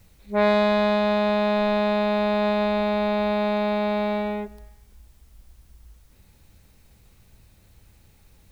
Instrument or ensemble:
accordion